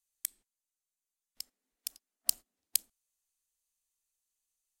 essen mysounds denis
loadstones clicking to each other
object, mysound, germany, Essen